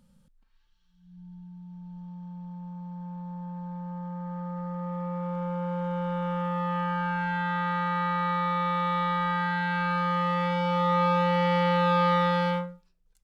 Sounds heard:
wind instrument and woodwind instrument, musical instrument, music